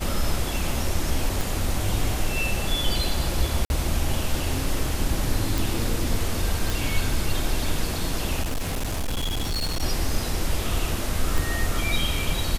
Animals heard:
Hermit Thrush, Ovenbird, Red-eyed Vireo